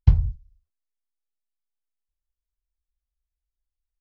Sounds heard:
bass drum, drum, percussion, musical instrument, music